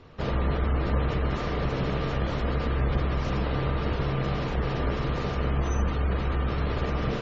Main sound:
fan